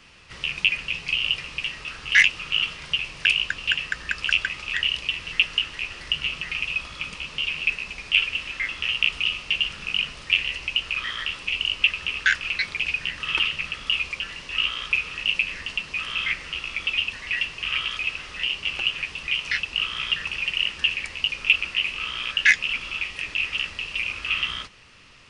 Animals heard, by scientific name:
Boana bischoffi, Scinax perereca, Sphaenorhynchus surdus